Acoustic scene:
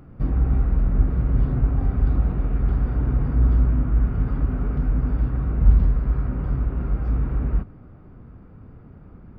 car